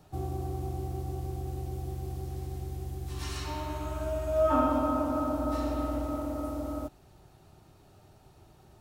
Gong microphone
Gong used as a microphone using piezo transducers. All sounds in this recording were made without touching the gong.